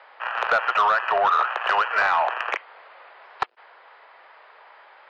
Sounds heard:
speech, human voice